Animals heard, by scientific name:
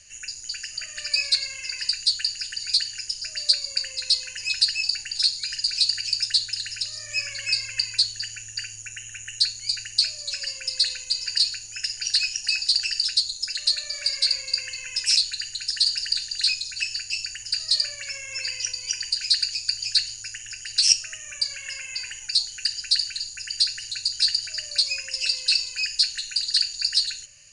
Dendropsophus minutus, Dendropsophus nanus, Leptodactylus podicipinus, Physalaemus albonotatus